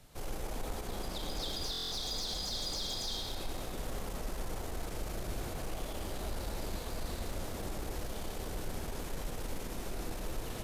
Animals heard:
Blue-headed Vireo, Ovenbird